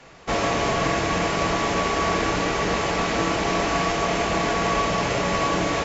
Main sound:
fan